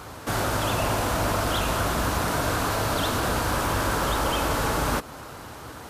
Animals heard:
Red-eyed Vireo